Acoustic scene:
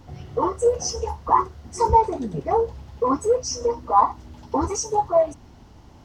bus